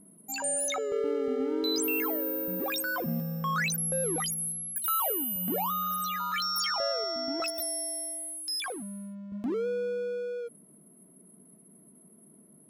Also i'd like to see the project you're making.
Electro, FX, SunVox, Techno